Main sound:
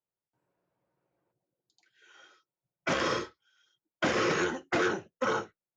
cough